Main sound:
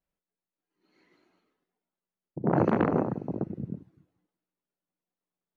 sigh